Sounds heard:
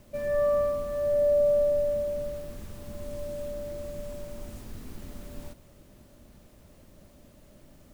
piano, keyboard (musical), musical instrument, music